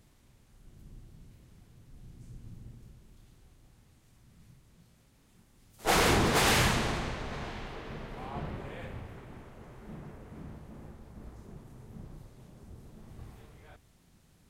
scary thunder and lightning
Recorded using a Zoom r 16 and a Shure Sm 81 mic, The only problem with the sample is me saying Baap Re(which means O My God) at the end, which fortunately can be edited out, The Sample can also pass as a GunShot :)